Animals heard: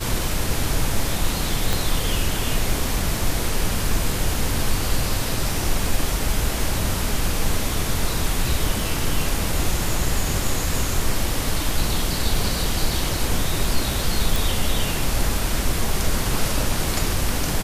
Black-and-white Warbler, Black-throated Blue Warbler, Ovenbird, Veery